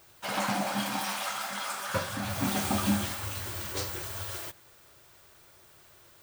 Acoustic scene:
restroom